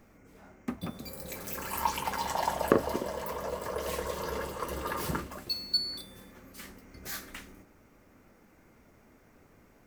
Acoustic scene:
kitchen